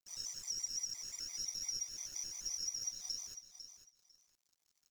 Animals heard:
Plumbeous Antbird